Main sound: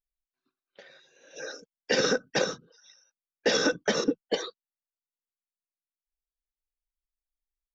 cough